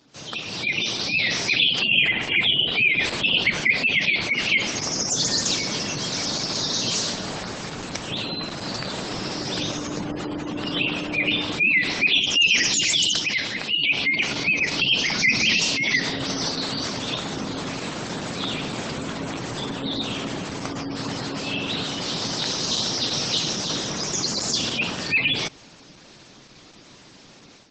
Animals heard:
Black-throated Blue Warbler, Chestnut-sided Warbler, Common Yellowthroat, Hermit Thrush, Ovenbird, Red-eyed Vireo, Rose-breasted Grosbeak